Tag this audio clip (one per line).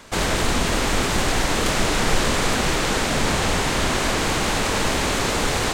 ambisonic
trees
leaf
sps200
blumlein
forrest
Soundfield
Sonosax
Wind
harpex